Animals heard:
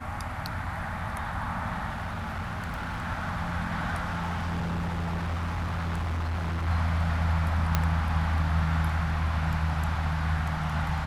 Blue Jay